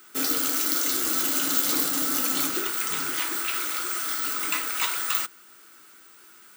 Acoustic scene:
restroom